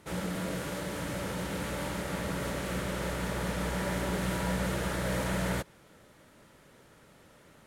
a street cleaning car in Kiel-Gaarden (Germany)